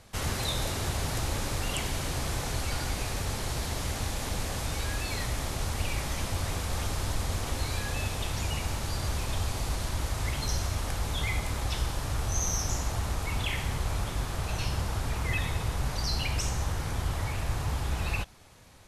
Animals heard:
Gray Catbird